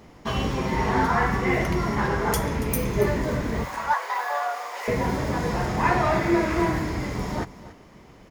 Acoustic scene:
crowded indoor